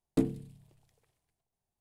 Snowball hits a window, sound from outside. Recorded with a Tascam DR-40